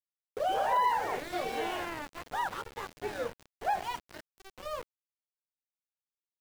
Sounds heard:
crowd, cheering, human group actions